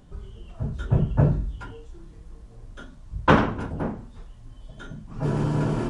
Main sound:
power drill